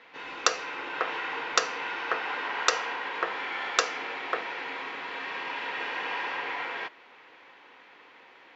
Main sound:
valve